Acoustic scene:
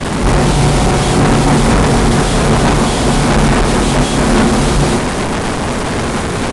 elevator